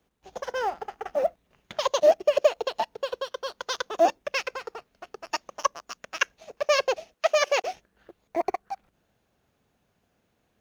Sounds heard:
laughter, human voice